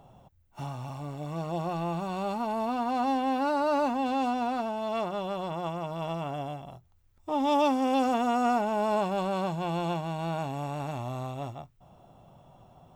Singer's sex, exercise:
male, scales